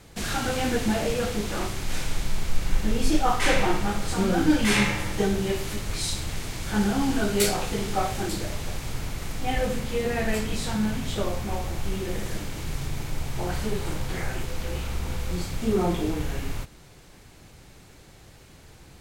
Living Room Ambients With Voices
Living Room Ambience recorded with A ZOOM H6 for a The Open Window Sound Design Project, includes Afrikaans Voices on a Windy night.
Environment, Ambience, Residential, OWI